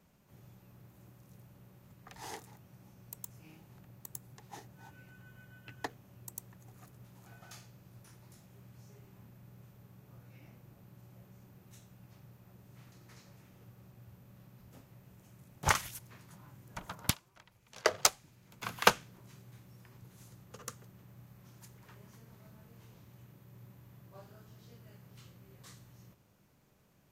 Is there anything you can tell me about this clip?
Office environment
General atmosphere inside an office. Numerous sound elements such as photocopiers faxes, mouse movements, computers etc ...